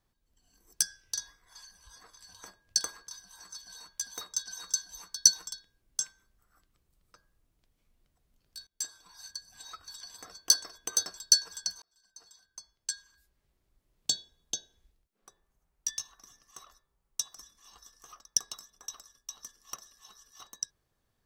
Stirring Cup
Stirring a cup of boiling water.
stirring, hot, stir, mug, cups, cup, spoon, clink, tea, coffee